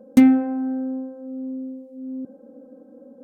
Looped, nylon string guitar note
single-notes, acoustic, guitar, nylon-guitar